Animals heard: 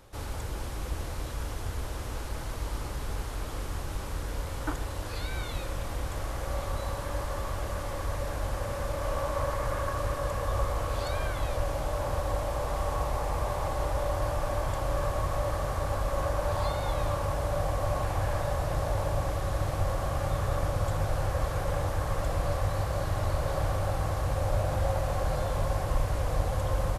Gray Catbird